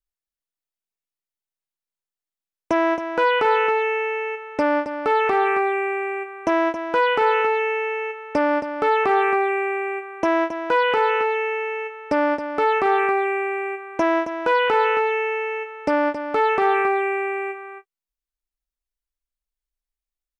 Audio Remix 4
A piece of music I did for one of my remixes but I didn't get to use it. Well, anyway.
Created in 3ML Piano Editor.